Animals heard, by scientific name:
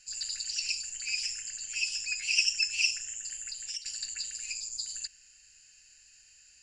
Dendropsophus minutus, Dendropsophus nanus, Leptodactylus podicipinus